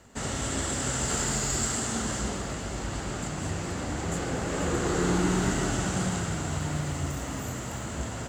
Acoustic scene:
street